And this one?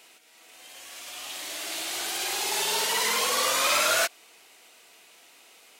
Knife Party Uplifter
A Uplifter that reminds me of the Electro House Duo KnifeParty